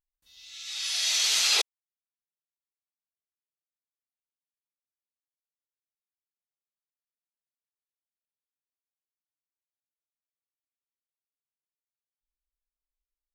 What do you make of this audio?
Rev Cymb 26
Reverse Cymbals
Digital Zero
crash, cymbal, fx, metal, reverse